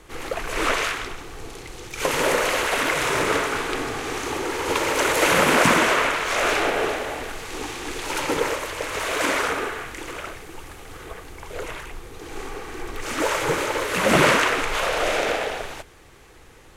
Closer take of soft waves splashing on the pebbles of a beach in Gaspé Bay, Quebec Canada. For a take still closer please listen to 20080808.wawes.pebbles.closeup. Recorded with two Shure WL183 capsules into a Fel preamp and Edirol R09 recorder.
beach, field-recording, nature, splashing, water, wave